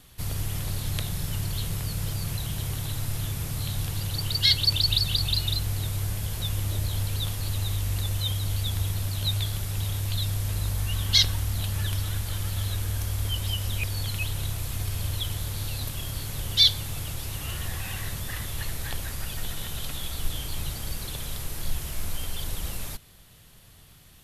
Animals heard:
Erckel's Francolin, Eurasian Skylark, Hawaii Amakihi